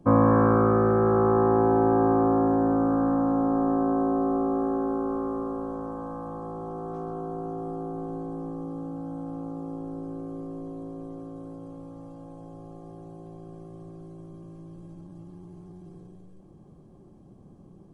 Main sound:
piano